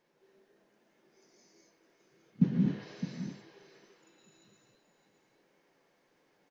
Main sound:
sniff